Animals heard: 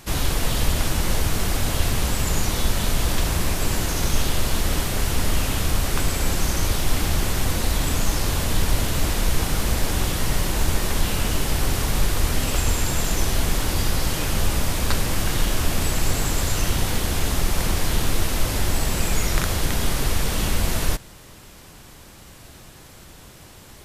Black-capped Chickadee, Red-eyed Vireo